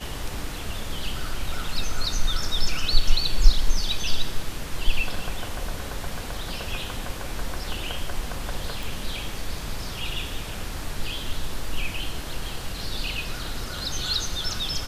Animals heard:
American Crow, Indigo Bunting, Red-eyed Vireo, Yellow-bellied Sapsucker